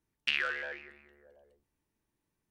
jaw harp16
Jaw harp sound
Recorded using an SM58, Tascam US-1641 and Logic Pro
harp, boing, bounce, silly, jaw, funny, doing, twang